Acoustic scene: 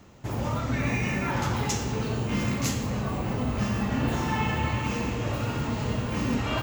crowded indoor